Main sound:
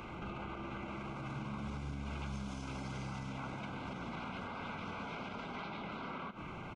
airplane